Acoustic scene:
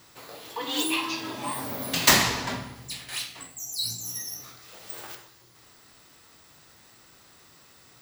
elevator